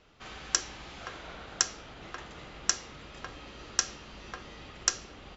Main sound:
valve